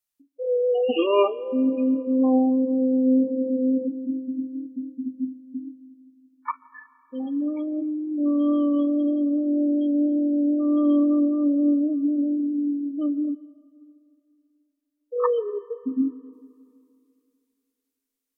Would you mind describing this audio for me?
fakeglitched voice
very high male voice singing with glitch-style feedback and overlay sounds